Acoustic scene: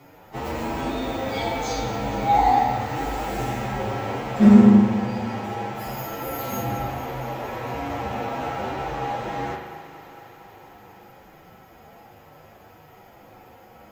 elevator